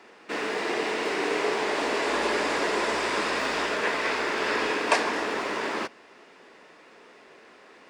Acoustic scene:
street